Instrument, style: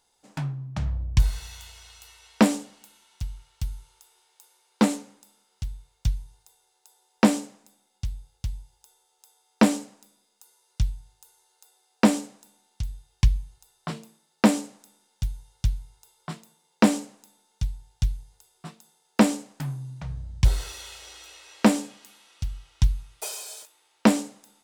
drum kit, rock